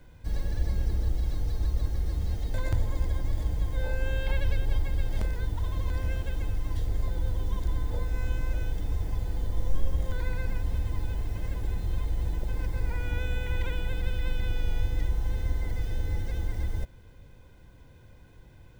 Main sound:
mosquito